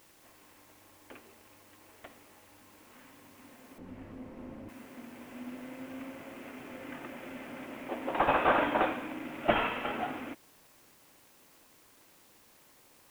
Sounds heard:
cutlery dishes, microwave